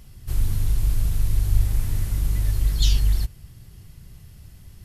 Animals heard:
Erckel's Francolin, Hawaii Amakihi